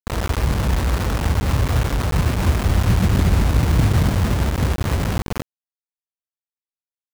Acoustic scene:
street